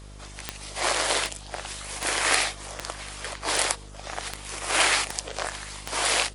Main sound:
footsteps